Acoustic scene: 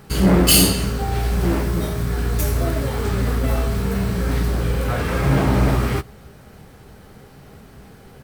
cafe